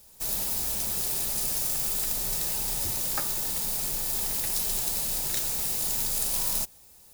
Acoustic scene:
restaurant